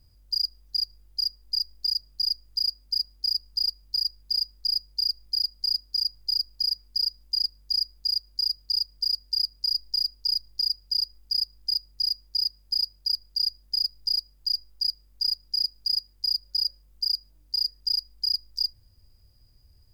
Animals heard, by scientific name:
Gryllus bimaculatus